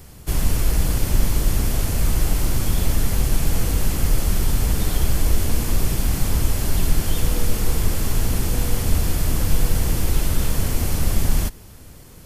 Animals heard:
Blue-headed Vireo, Mourning Dove